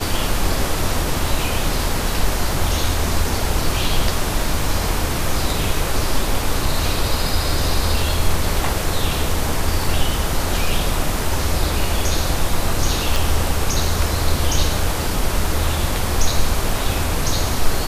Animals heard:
Least Flycatcher, Pine Warbler, Red-eyed Vireo